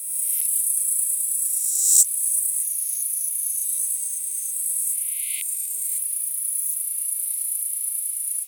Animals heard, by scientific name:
Eupholidoptera schmidti